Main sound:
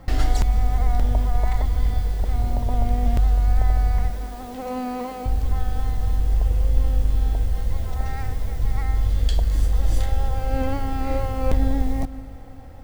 mosquito